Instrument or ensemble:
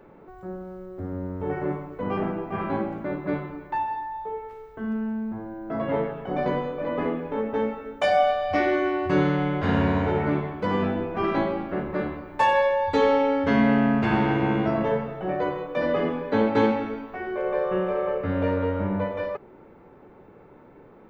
solo piano